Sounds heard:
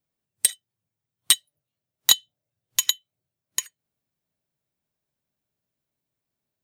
cutlery and silverware, domestic sounds and home sounds